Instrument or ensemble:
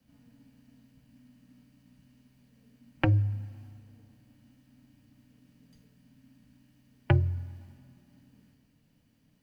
electric guitar